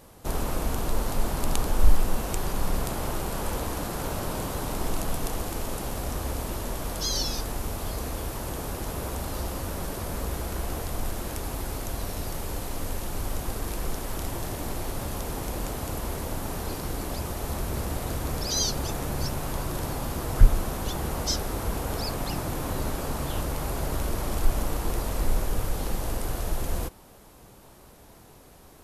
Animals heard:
Hawaii Amakihi